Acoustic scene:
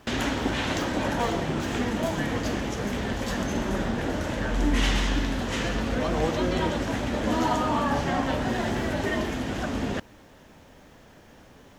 crowded indoor